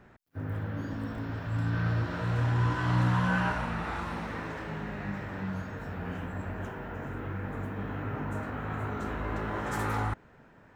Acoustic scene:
street